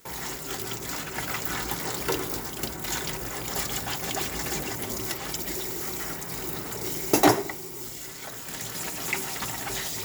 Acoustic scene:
kitchen